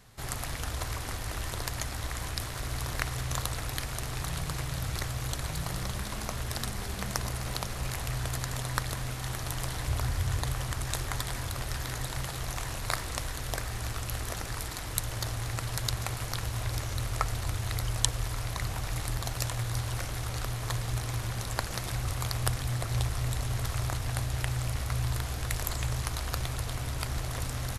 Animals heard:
unidentified bird